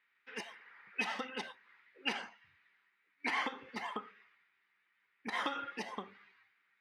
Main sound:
cough